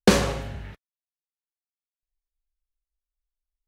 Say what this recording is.
Incredible Snare Sample.